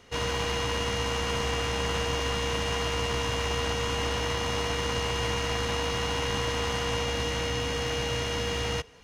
002 - CPU Fan 2.L
This is the noise of my PC AMD FX6300 on hard work load.